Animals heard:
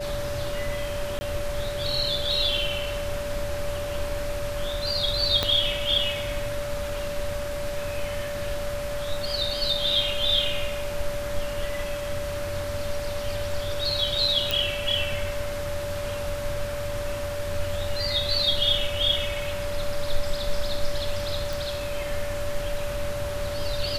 Ovenbird, Veery, Wood Thrush